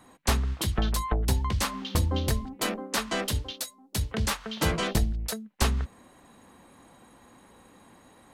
Smooth intro
heres a little theme tune i made, it could be like a quick intro for a short web series or anything like that.
theme, music, tune, short